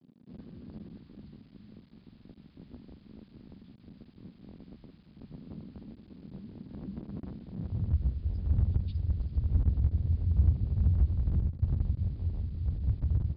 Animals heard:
Band-rumped Storm-Petrel